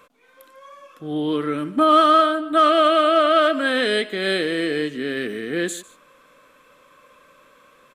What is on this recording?
This is a fragment from the aria ah mes amis at a lower pitch and badly performed. Iintend to use it for a Coursera homework (Audio Signal Processing for Music Applications).
ah-mes-amis, tenor, low-pitch, transpose